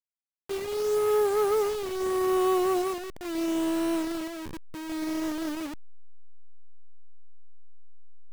Haunting Descending Scale
Woman singing 4 descending chromatic notes - HAUNTING
Posting a link of where you have used it would be appreciated, too and will get you some social media shares.